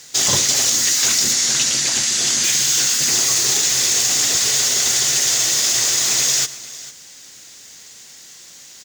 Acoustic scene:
kitchen